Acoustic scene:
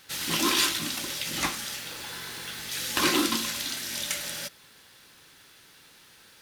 restroom